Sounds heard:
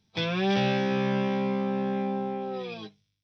guitar, plucked string instrument, musical instrument, music